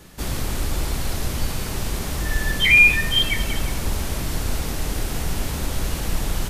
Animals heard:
Hermit Thrush